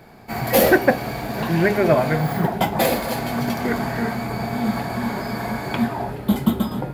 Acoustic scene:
cafe